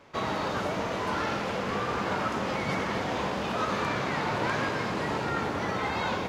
Field Recording Backyard New York
kids playing on school yard, street noise etc.
ambience, city, field-recording, kids, playing